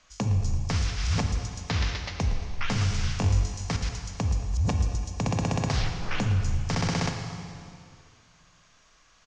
Glitch Loop
bpm, dubstep, glitch, house, snare